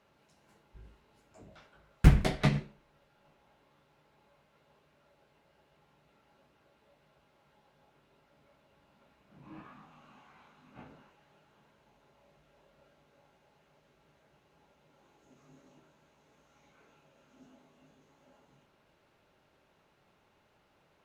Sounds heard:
door open close, footsteps, toilet flushing